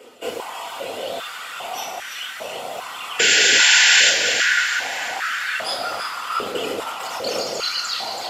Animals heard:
American Crow, Chestnut-sided Warbler, Hairy Woodpecker, Ovenbird, Red-eyed Vireo